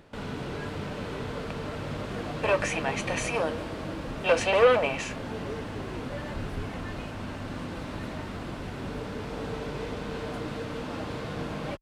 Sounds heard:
subway and metro and underground, rail transport, vehicle